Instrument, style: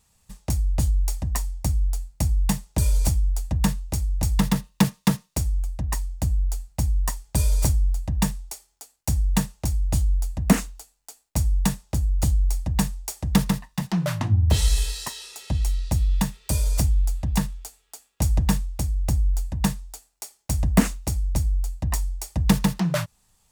drum kit, rock